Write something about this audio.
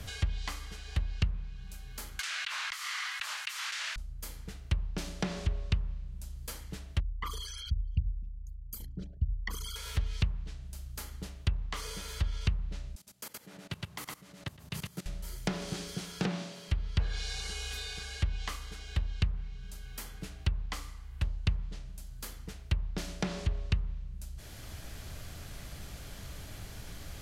Song5 DRUMS Do 3:4 80bpms
80, beat, blues, bpm, Chord, Do, Drums, HearHear, loop, rythm